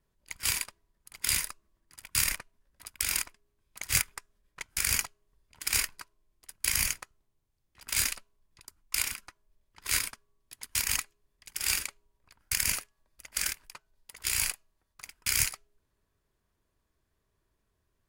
Tin Toys: train manipulation pt.1
This is the recording of little train wind-up tin toy.
Myself while manipulating the broken tin toy.
Metal and spring noises.
spring, metal, metallic